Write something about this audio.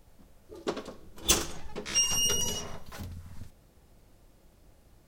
door wood open across hall, with a little echo